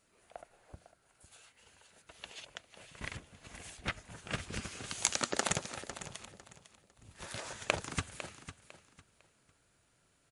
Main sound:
violin